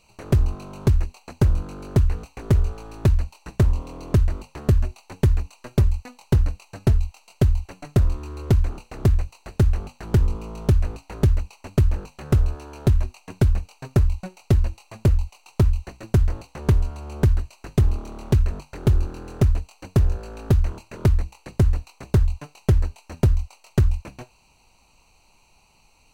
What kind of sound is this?
KickingLoop 110bpm
Output from an analog box circuit I threw together to experiment with layering different components to get a satisfying kick drum sound. To complete the picture, it has not only a bass line (which alternates between a staccato and legato style) but also some tick-tocky kind of metallic rhythm thingie. All of these sounds and their control are the result of running the Analog Box circuit. I suppose this could be used as the core of a more useful musical piece, if you can figure out how to follow what the bass is doing. :-) I did cut it such that it could loop (using Cool Edit Pro), and you could pretty easily re-cut it elsewhere, but it's not as long as you might prefer.
kick, synthetic